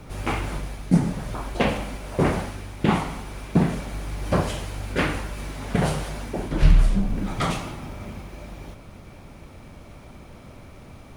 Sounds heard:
door open close, footsteps